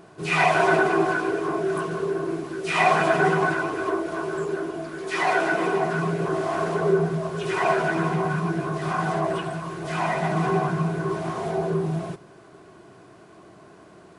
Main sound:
bell